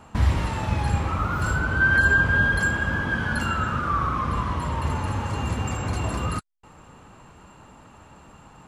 ambulance sound
sound of ambulance, siren
siren, ambulance, firetruck, emergency